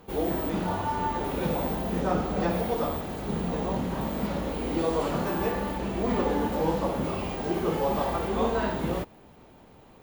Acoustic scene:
cafe